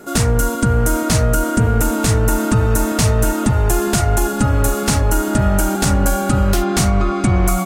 Loop Computer Feeling Good 07
A music loop to be used in fast paced games with tons of action for creating an adrenaline rush and somewhat adaptive musical experience.
game, loop, videogame, Video-Game, gamedeveloping, victory, games, indiegamedev, music-loop, videogames, gaming, gamedev, indiedev, war, music, battle